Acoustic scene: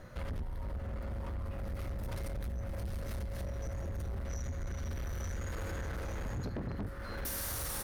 bus